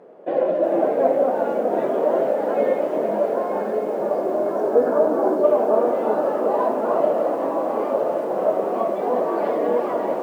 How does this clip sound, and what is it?
crowd indoors bar
Crowd of people indoors in a bar. No background music.
bar, crowd, indoors, people, voices